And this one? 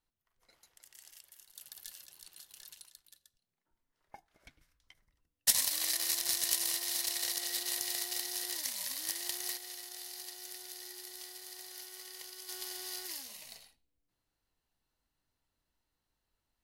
Coffee grinder
Filling a coffe grinder with coffee beans and grinding. Recorded with a Zoom H1.
beans, brewing, cafe, coffee, coffee-machine, espresso, grinder, grinding, italian, italy